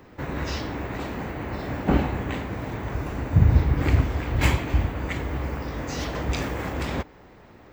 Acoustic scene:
residential area